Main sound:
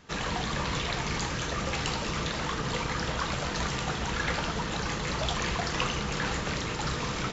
pump